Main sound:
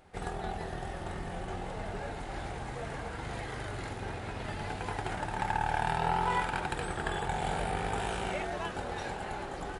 car